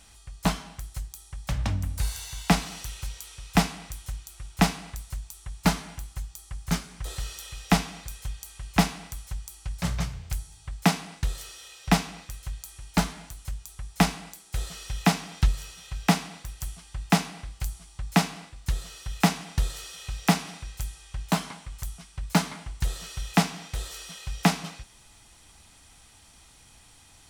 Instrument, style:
drum kit, rock